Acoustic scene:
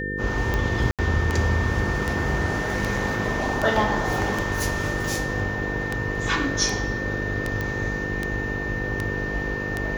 elevator